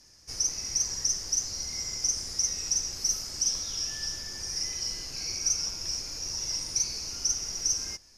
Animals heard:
Dusky-capped Greenlet, Hauxwell's Thrush, Purple-throated Fruitcrow, White-throated Toucan, Wing-barred Piprites, unidentified bird